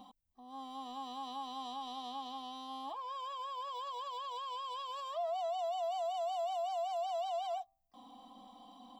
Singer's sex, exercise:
female, long tones